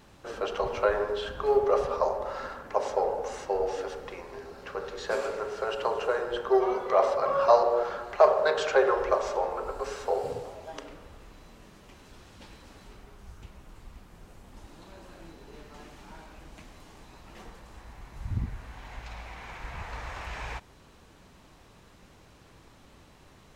Doncaster station recording with passing HST and more.
rail, station, announcement, train, british, service, network, doncaster, hst, northern